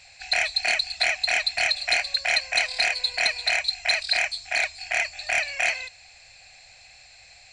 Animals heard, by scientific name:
Dendropsophus nanus, Physalaemus albonotatus, Scinax fuscovarius